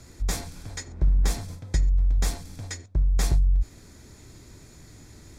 Breaks Fat Hammer Beat 03
big beat, dance, funk, breaks
beat, big, breaks, dance, funk